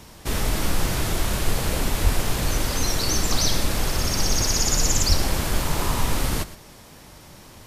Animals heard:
Magnolia Warbler, Northern Parula